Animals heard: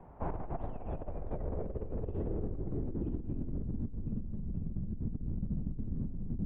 Blue-headed Vireo, Red-eyed Vireo